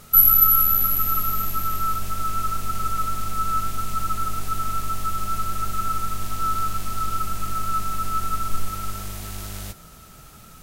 This is a sample from my Q Rack hardware synth. It is part of the "Q multi 011: PadBell" sample pack. The sound is on the key in the name of the file. A soft pad with an initial bell sound to start with.
synth, waldorf, pad, bell, bellpad, multi-sample, electronic